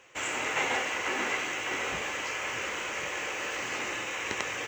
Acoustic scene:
subway